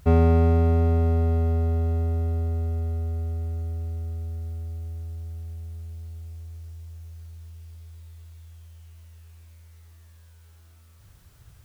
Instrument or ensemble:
fm piano